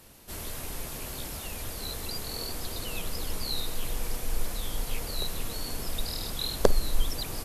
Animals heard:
Eurasian Skylark